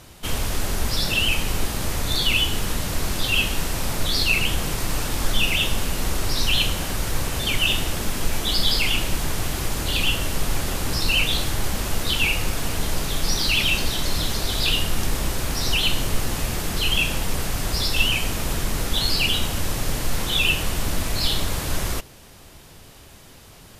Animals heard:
Ovenbird, Red-eyed Vireo